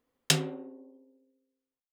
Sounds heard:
snare drum, drum, percussion, musical instrument, music